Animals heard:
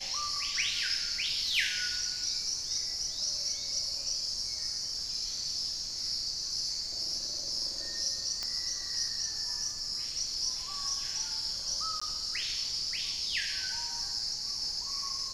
Black-faced Antthrush, Black-tailed Trogon, Chestnut-winged Foliage-gleaner, Dusky-capped Greenlet, Hauxwell's Thrush, Plain-throated Antwren, Plumbeous Pigeon, Purple-throated Fruitcrow, Screaming Piha, unidentified bird